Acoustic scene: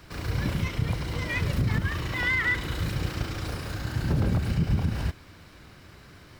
residential area